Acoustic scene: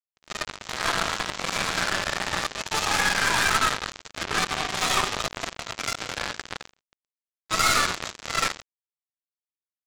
park